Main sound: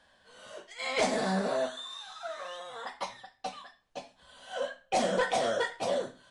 cough